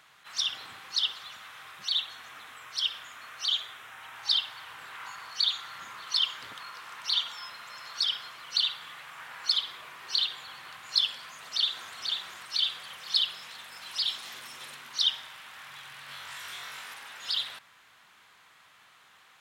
Sound of whistling birds (or just one, don't know). Recorder with a Behringer ECM8000.